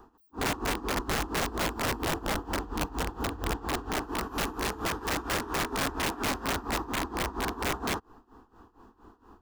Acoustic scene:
street